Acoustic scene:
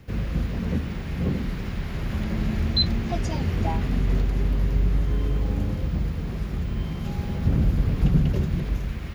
bus